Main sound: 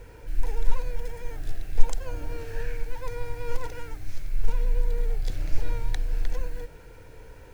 mosquito